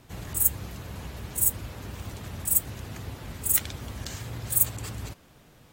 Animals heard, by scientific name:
Pholidoptera griseoaptera